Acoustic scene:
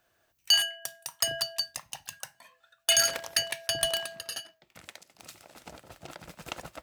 kitchen